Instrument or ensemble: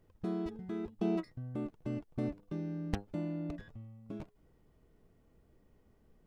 acoustic guitar